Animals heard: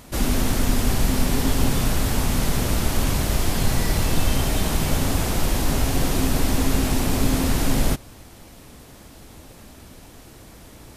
Hermit Thrush